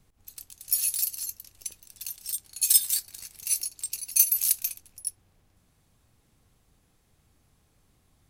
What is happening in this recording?
keys jingling
bunch of 14 old keys being drawn and jingling, recorded on Zoom H2
metal, clank, jingling, clink, keys, clatter